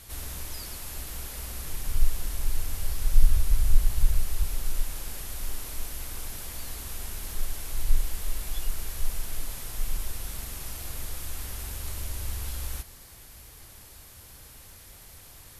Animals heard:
Warbling White-eye